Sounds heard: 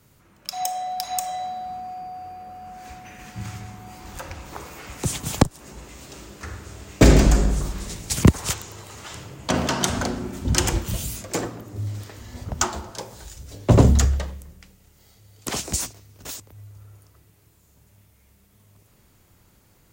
bell ringing, door open close